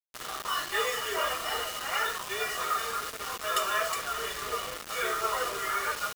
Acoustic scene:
crowded indoor